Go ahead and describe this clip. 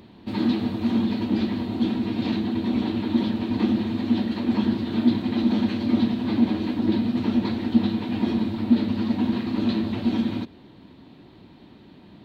Laundromat Ambience
laundromat-ambience, ambience, OWI, room-with-machines